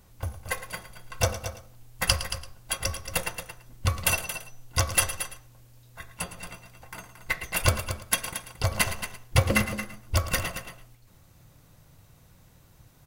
Fiddling with the toilet's handle.